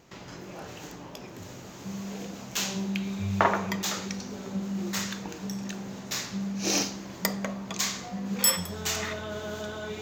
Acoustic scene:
restaurant